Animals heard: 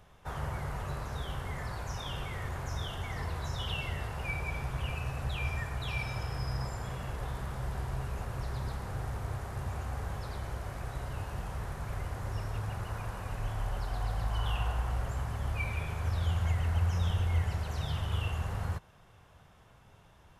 Baltimore Oriole, Northern Cardinal, Northern Flicker, Song Sparrow